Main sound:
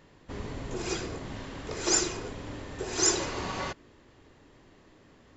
slide rail